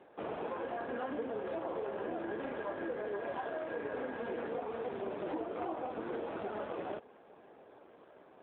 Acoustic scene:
subway station